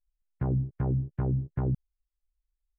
big bass sound I use quite often for my hard trance tracks
bass, dance, delay